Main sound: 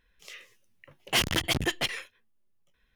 cough